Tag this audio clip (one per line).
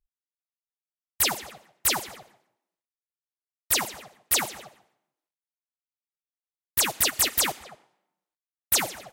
laser
sci-fi
space